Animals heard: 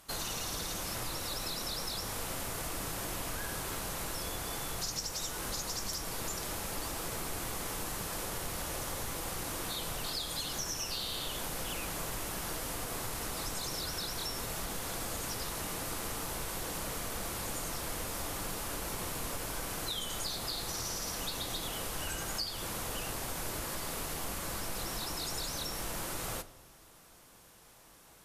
Fox Sparrow, MacGillivray's Warbler, Mountain Chickadee, Mountain Quail, Western Tanager